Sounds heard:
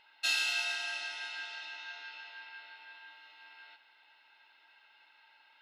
crash cymbal, cymbal, percussion, musical instrument, music